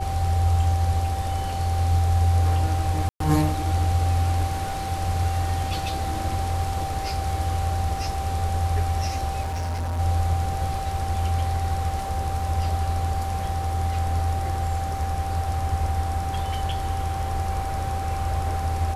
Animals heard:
Red-winged Blackbird